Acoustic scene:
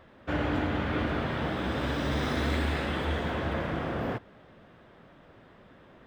street